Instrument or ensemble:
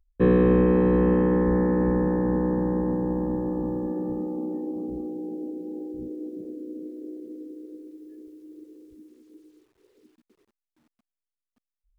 harpsichord